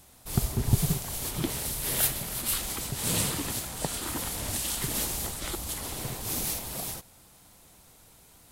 Cows Grunting and Eating
I needed a sound of cows chewing. So I went driving around in the countryside and found some cows close to a road that were eating in a trough. I put my mic close to them while they munched away. Sometimes they licked the microphone I was so close!